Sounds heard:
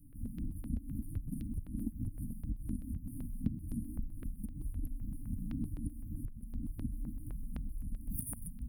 chewing and mastication